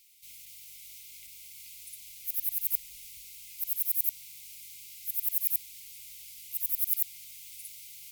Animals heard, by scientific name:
Platycleis albopunctata